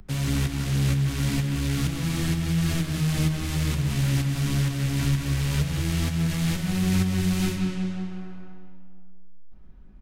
Sidechained synth made in Logic Pro 9. Sorry about that empty space at the end.